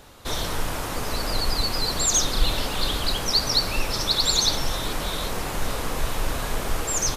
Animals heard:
Mountain Chickadee, Yellow-rumped Warbler